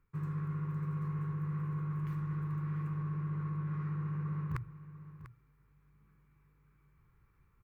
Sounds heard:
keyboard typing, microwave